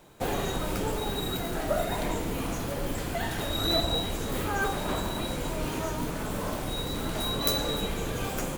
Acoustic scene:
subway station